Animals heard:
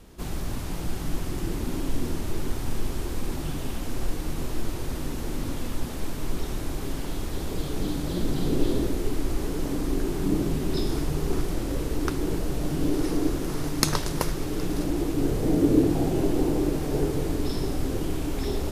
American Robin, Ovenbird